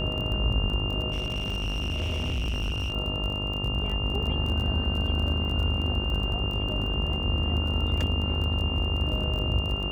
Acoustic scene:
car